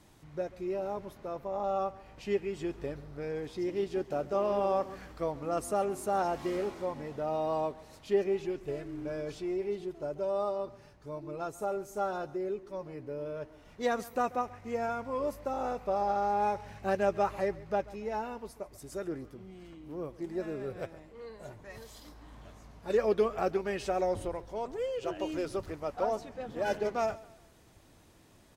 Fez-singing in the car
Local musician singing in his car while driving us back to the hotel.
Zoom H2
16 bit / 44.100 kHz (stereo)
Fez, Morocco - february 2010
Fez, field-recording, spokenwords, malevoice, Morocco, street, song, traffic, French, Moroccan